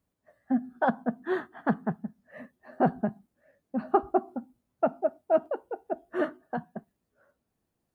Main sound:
laughter